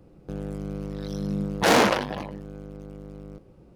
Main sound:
sigh